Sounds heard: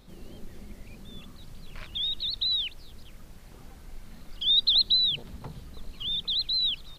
bird, wild animals, animal